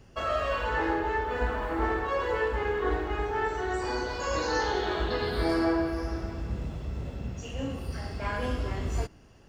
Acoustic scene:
subway station